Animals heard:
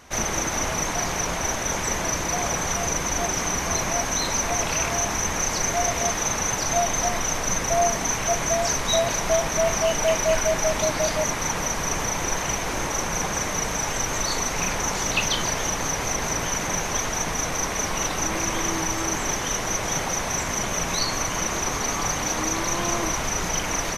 Emerald-spotted Wood-Dove, Singing Cisticola